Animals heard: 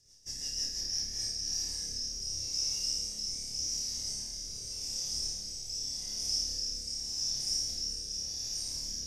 Buff-throated Woodcreeper, Great Tinamou, Hauxwell's Thrush, Plain-winged Antshrike